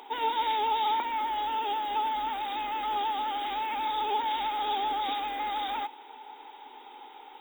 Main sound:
mosquito